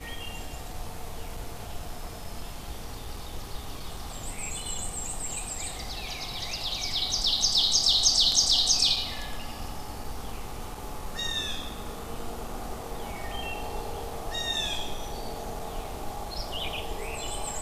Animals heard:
Black-and-white Warbler, Black-throated Green Warbler, Blue Jay, Ovenbird, Rose-breasted Grosbeak, Wood Thrush